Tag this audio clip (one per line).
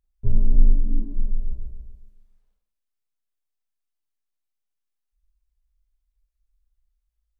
Sound
Space
Sci-Fi
Game-Creation
Door
Spaceship
Ambient
SciFi
Outer-Space
Effect